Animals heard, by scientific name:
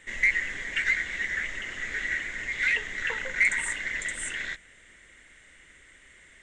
Boana bischoffi, Boana faber, Boana prasina, Sphaenorhynchus surdus